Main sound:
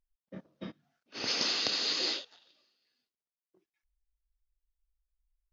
sniff